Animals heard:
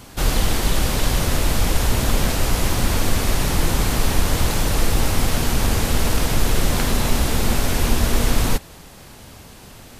Ovenbird